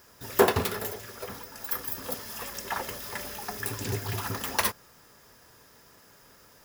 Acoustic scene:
kitchen